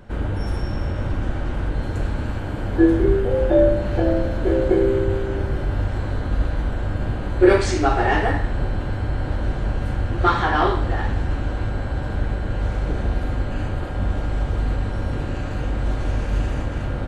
Tren Int. Train Room Tone Inc. Proxima Parada
Esol, Inc, Int, Parada, Proxima, Room, Tone, Train, Tren